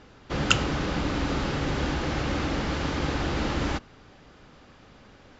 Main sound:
valve